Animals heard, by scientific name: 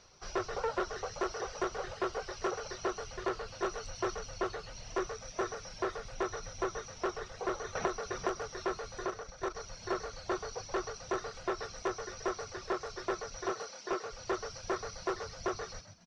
Boana faber